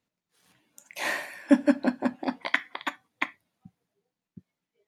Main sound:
laughter